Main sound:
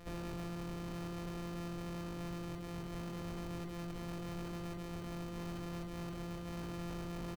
valve